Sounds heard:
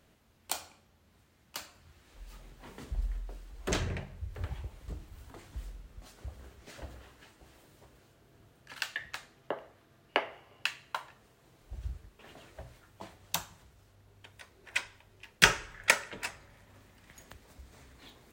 door open close, footsteps, light switch